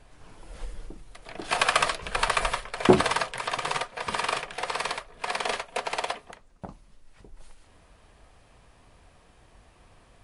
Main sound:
vacuum cleaner